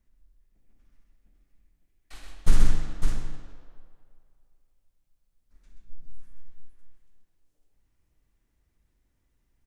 Recorder: Fostex FR-2
Mic(s): 2x Audix SCX-1 O (Omni)
Mic Position(s): about 15cm from L/R walls of a 1.5m wide, but long hallway; 2m away from door; about 1.5m height; 'outside'
Opening and closing of a heavy metal door (with big, heavy security glass inserts) within a long (flat concrete) hallway.
This recording was done on the 'outside', meaning that the door swings away from the mics while opening.
Also see other recording setups of same door within package.
door, metal